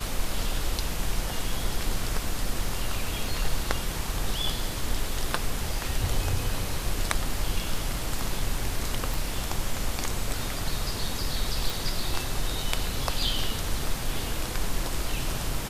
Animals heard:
Blue-headed Vireo, Ovenbird, Red-eyed Vireo